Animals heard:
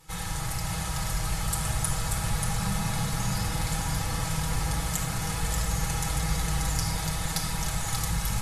Black-capped Chickadee